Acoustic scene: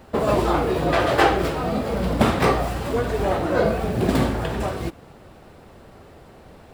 crowded indoor